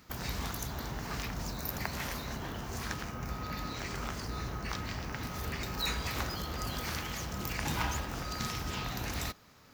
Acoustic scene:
park